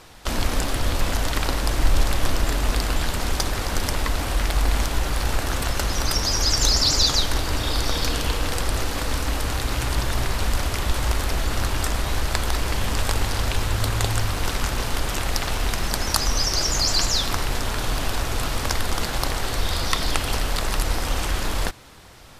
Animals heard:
Chestnut-sided Warbler, Mourning Warbler